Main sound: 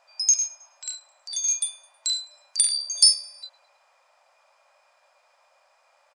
bell